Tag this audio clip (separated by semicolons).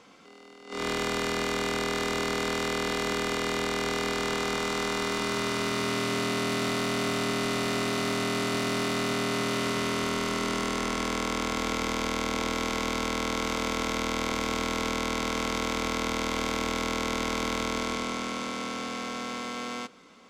Kulturfabrik; Synthesizer